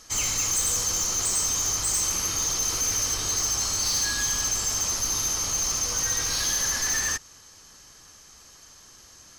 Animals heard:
Buff-throated Woodcreeper, Cinereous Tinamou, Gray-fronted Dove, White-winged Becard, unidentified bird